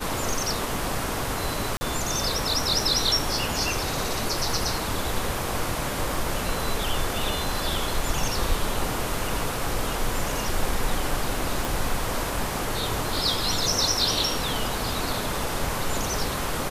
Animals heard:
Fox Sparrow, MacGillivray's Warbler, Mountain Chickadee, Western Tanager